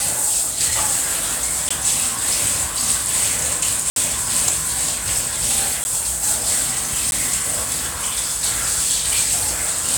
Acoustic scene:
kitchen